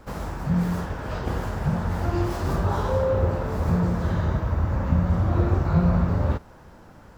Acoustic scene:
cafe